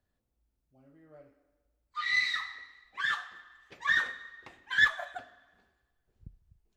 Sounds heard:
screaming, human voice